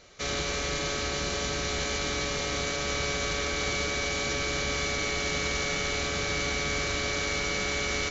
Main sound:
pump